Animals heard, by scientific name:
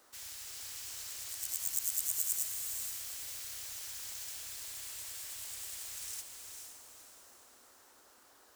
Pseudochorthippus parallelus